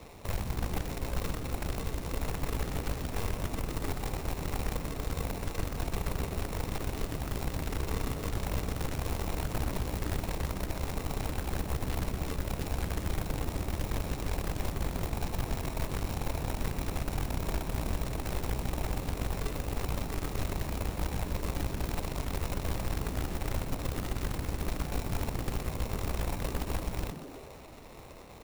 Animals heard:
Canada Goose